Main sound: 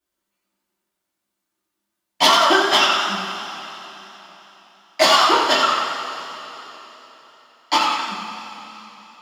cough